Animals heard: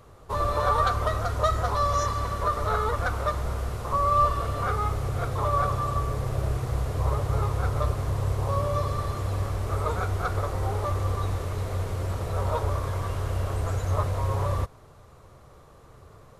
Canada Goose